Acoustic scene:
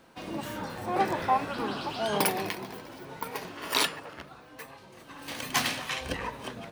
restaurant